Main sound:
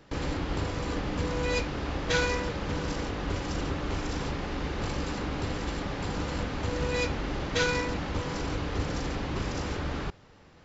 slide rail